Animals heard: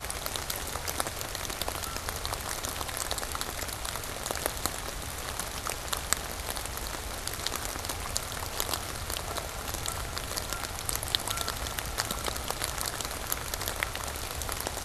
Canada Goose